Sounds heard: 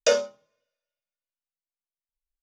cowbell, bell